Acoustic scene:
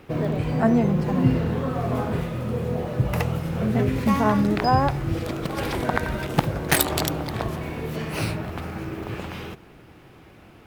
crowded indoor